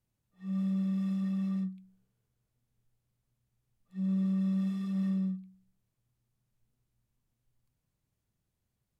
This Foley sample was recorded with a Zoom H4n, edited in Ableton Live 9 and Mastered in Studio One.
movement, glass, foley, microphone, bottle, rustle, sound-design, mic, field-recording